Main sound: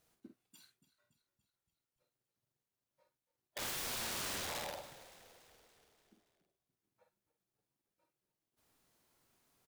sigh